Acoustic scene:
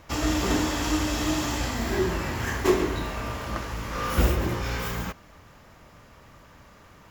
cafe